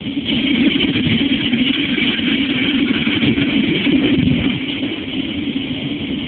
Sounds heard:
screaming, human voice